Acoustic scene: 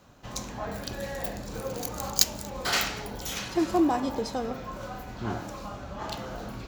restaurant